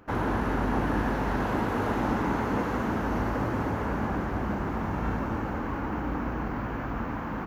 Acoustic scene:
street